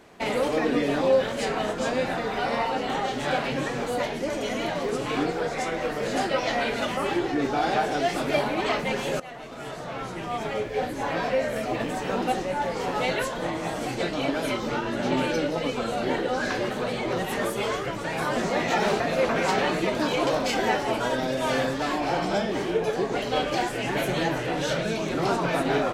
crowd int medium busy restaurant Montreal, Canada
busy, Canada, crowd, int, medium, Montreal, restaurant